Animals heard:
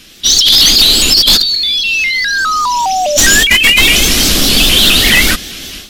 Ovenbird, Red-eyed Vireo, Swainson's Thrush, Winter Wren, Wood Thrush